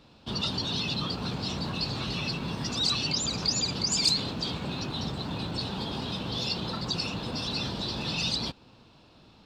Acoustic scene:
park